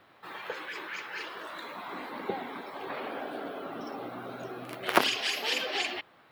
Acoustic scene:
residential area